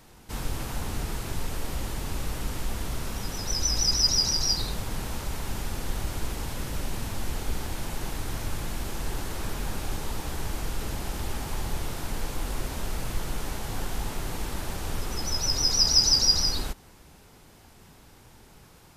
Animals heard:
Yellow-rumped Warbler